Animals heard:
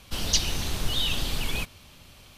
Red-eyed Vireo, Scarlet Tanager, Unknown